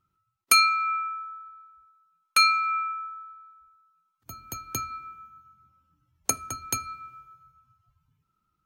Wine Glass Toast Clink
Tapping on a wine glass as one would to bring attention to a toast at a party.